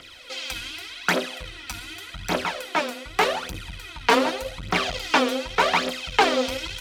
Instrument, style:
drum kit, rock